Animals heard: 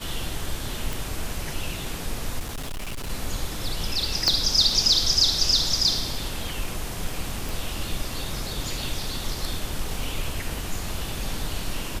Black-capped Chickadee, Ovenbird, Red-eyed Vireo